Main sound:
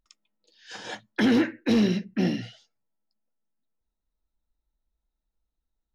throat clearing